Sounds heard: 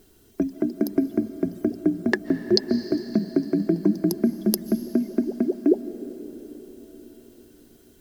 liquid